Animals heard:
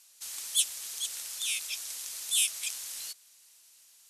Hawaii Amakihi